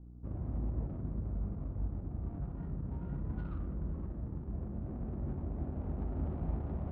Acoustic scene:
residential area